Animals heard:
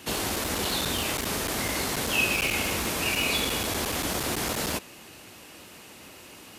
American Robin, Blue-headed Vireo